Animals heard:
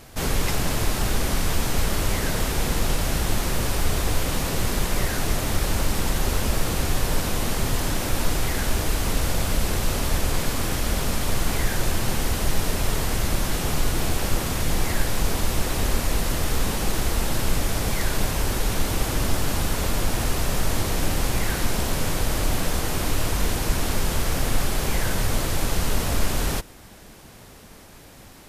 Hermit Thrush